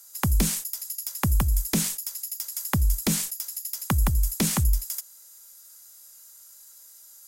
drumstep loop 180BPM
loop, 180, hi, kick, snare, dubstep, hat, BPM